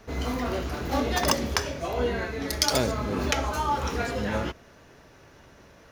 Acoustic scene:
restaurant